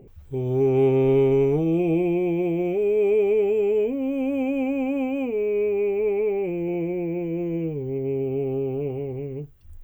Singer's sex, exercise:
male, arpeggios